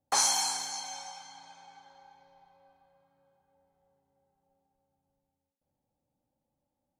X-Act heavy metal drum kit. Octagon Signature F 12". Recorded in studio with a Sennheiser e835 microphone plugged into a Roland Juno-G synthesizer. Needs some 15kHz EQ increase because of the dynamic microphone's treble roll-off. Each of the Battery's cells can accept stacked multi-samples, and the kit can be played through an electronic drum kit through MIDI.
cymbal, drum, heavy, kit, metal, octagon, rockstar, splash, tama